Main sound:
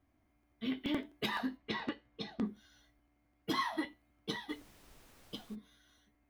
cough